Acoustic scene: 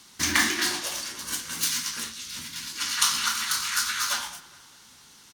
restroom